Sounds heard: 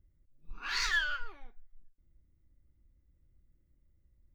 meow, cat, domestic animals and pets, animal